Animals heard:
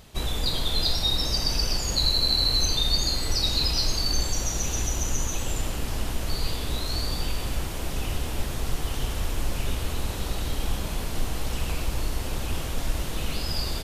Eastern Wood pewee, Winter Wren